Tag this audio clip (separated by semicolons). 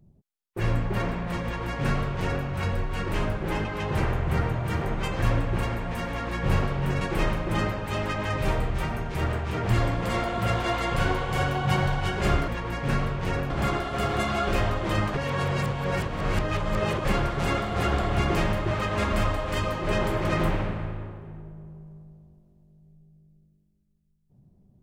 adventure; cinematic; dramatic; epic; film; intro; magic; magician; movie; music; orchestra; orchestral; ost; powerful; soundtrack; strings; trumpet; uplifting